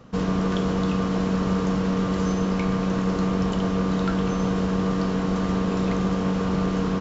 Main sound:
pump